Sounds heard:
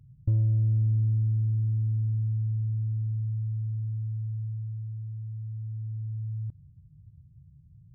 bass guitar, guitar, plucked string instrument, musical instrument, music